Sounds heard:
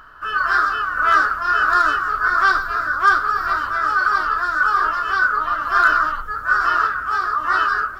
crow, bird, wild animals, animal